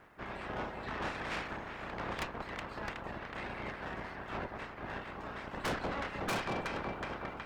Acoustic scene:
restaurant